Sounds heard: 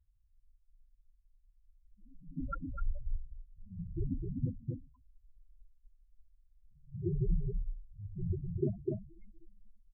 drawer open or close, domestic sounds and home sounds